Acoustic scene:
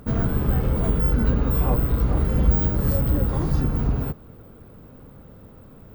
bus